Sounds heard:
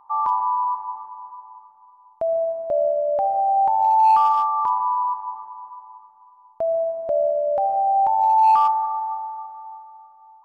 alarm